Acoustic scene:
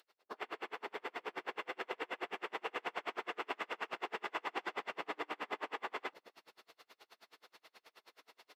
subway station